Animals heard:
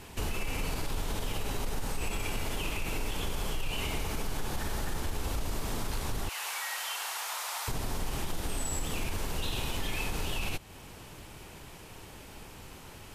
American Robin, Scarlet Tanager, Wood Thrush